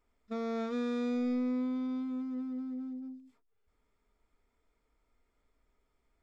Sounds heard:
wind instrument and woodwind instrument, musical instrument, music